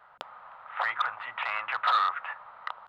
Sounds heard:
male speech and man speaking, speech, human voice